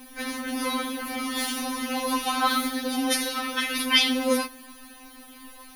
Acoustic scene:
park